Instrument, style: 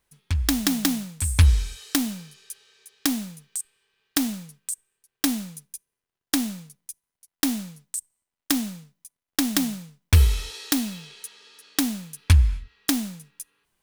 drum kit, rock